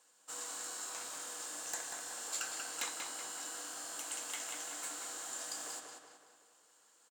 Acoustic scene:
restroom